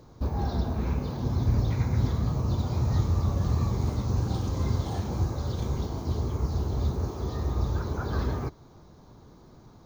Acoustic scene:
park